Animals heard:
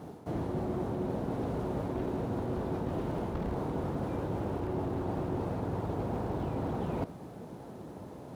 Northern Cardinal